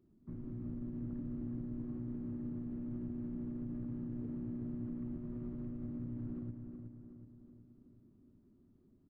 Electrical Hum.L
An electrical buzzing
Buzz, Electric, sound-effects